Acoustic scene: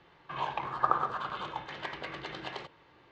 restroom